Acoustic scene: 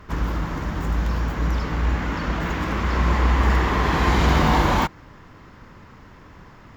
street